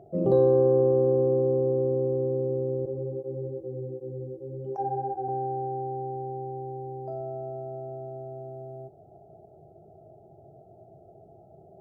Song6 RHODES Do 3:4 80bpms
beat, bpm, blues, rythm, 80, Rhodes, Do, Chord, loop, HearHear